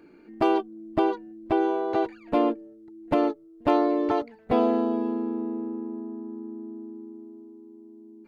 guitar chord rhytam 2
fusion, pattern, guitar, acid, groovie, funk, licks, jazz, jazzy